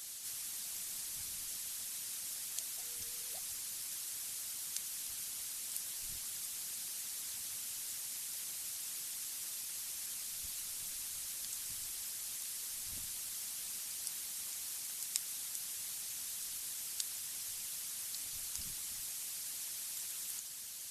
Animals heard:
Hawaiian Petrel